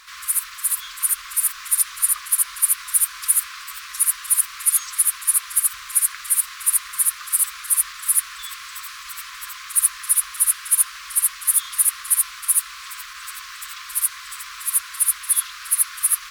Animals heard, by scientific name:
Tettigonia hispanica